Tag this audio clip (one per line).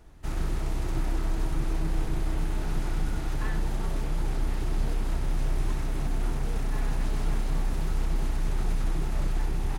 onboard
chatter
passenger
walla
Thailand
train
commuter
open-air